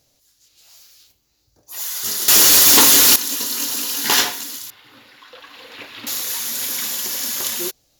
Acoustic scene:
kitchen